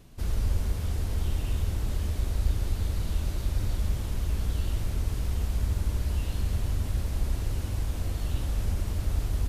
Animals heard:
Ovenbird, Red-eyed Vireo